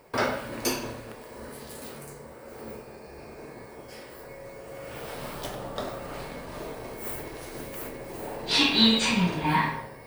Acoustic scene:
elevator